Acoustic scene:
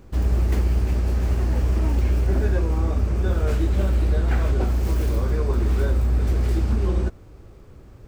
bus